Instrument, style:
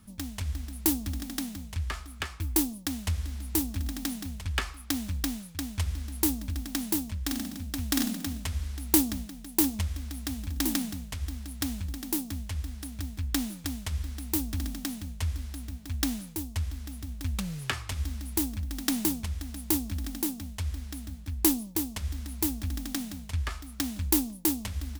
drum kit, latin